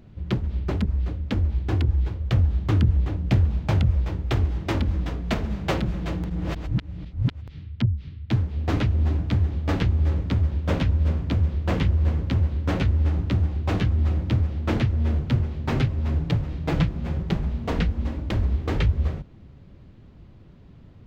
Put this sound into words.
Drum and Bass Techno .
Synths:Ableton live,Silenth1.
Closed, Loop, EDM, Electric-Dance-Music, Hi-Hats, Ride, Drum, Kick, originaltrack, Open, Clap, Bass, Snare, Stab, Techno, Synthesizer, House, Drums